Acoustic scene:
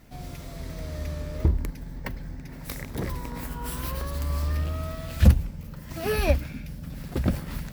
car